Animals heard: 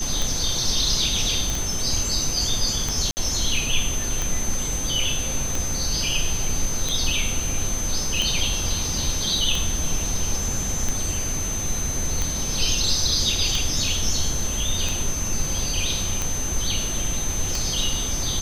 Blackburnian Warbler, Eastern Wood pewee, Indigo Bunting, Mourning Warbler, Ovenbird, Red-eyed Vireo, Wood Thrush